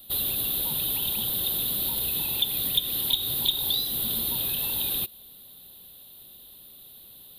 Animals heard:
Gray-backed Camaroptera